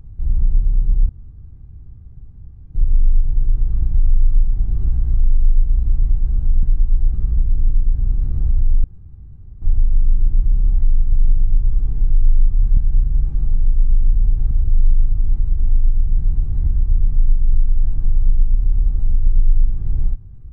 This sample is part of the "Space Machine" sample pack. 2 minutes of pure ambient deep space atmosphere. Low frequency drone.